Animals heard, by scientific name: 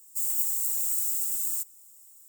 Conocephalus fuscus